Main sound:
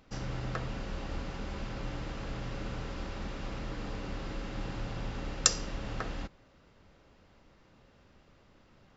valve